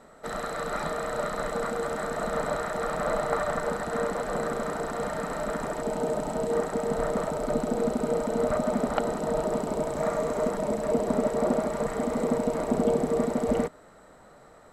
Cam-internal
electronic, noise, strange, weird